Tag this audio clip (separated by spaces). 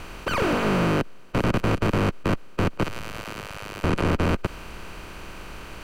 bass circuit-bending musique-incongrue